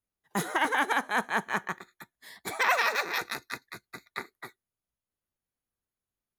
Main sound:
laughter